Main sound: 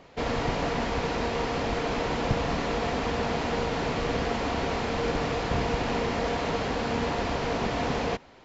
fan